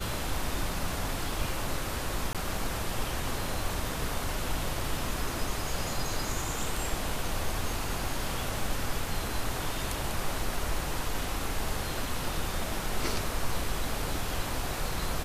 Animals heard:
Black-capped Chickadee, Blackburnian Warbler